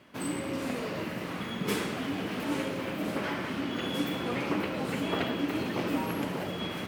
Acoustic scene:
subway station